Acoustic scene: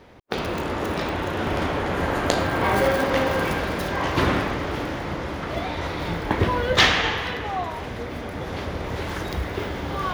subway station